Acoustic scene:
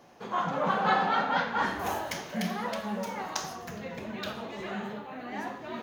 crowded indoor